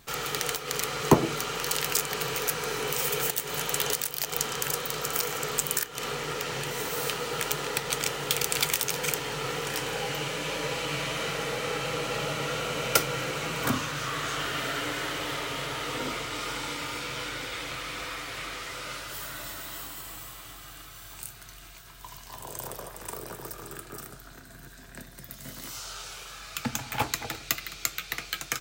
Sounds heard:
cutlery dishes, running water